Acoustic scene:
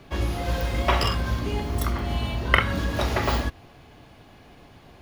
restaurant